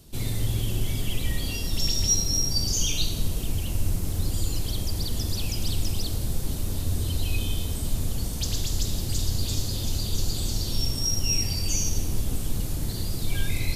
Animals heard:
Black-throated Green Warbler, Eastern Wood pewee, Ovenbird, Red-eyed Vireo, Veery, Wood Thrush